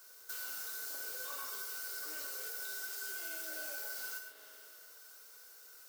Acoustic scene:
restroom